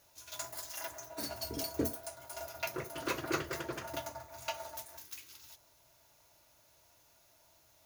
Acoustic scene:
kitchen